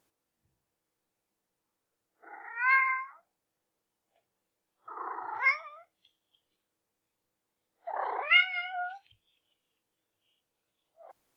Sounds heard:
meow, cat, domestic animals and pets, animal